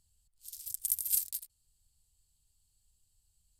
Handling coins, and pouring them back and forth between hands.
percussive, handling, money, metal, percussion, metallic, jingle, currency, coins